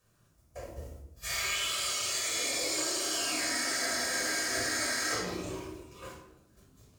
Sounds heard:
running water